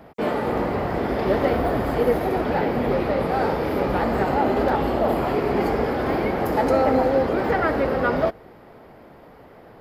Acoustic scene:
crowded indoor